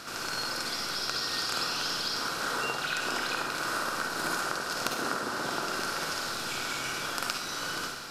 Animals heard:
Hawaii Amakihi, Iiwi, Omao